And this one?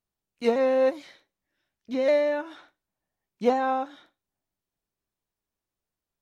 Male Autotune F major yeah ey